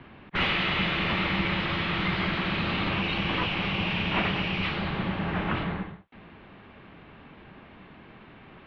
Bus-doors-sound-effect
bus, bus-stop, busstop, cars, traffic, transporation